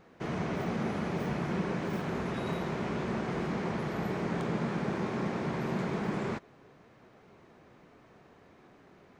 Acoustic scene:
subway station